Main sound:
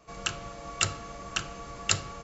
valve